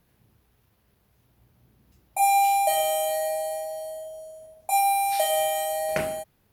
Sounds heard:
bell ringing